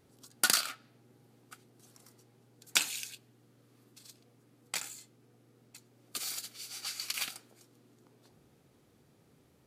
various sounds of different kinds of lids being dropped onto a faux wood countertop; towards the end you can hear a couple times where the glass sugar dispensers clinked together.